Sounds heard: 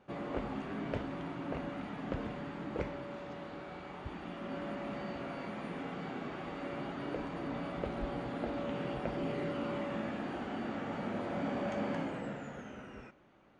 footsteps, vacuum cleaner